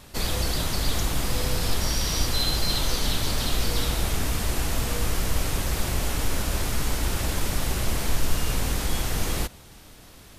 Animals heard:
Black-throated Green Warbler, Hermit Thrush, Mourning Dove, Ovenbird